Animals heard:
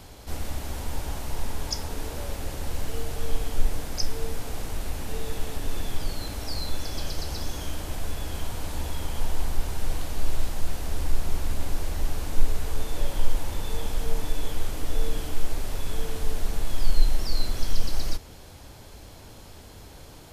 Black-throated Blue Warbler, Blue Jay, Downy Woodpecker, Mourning Dove